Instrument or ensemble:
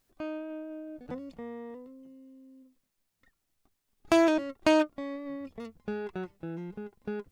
acoustic guitar